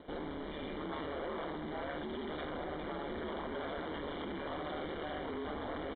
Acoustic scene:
crowded indoor